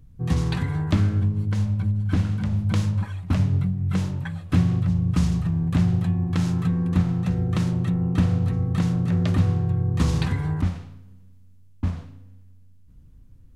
guitar drums piano loops, its a bit fast for a dirge...